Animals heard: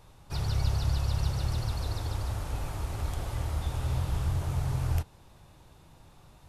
Swamp Sparrow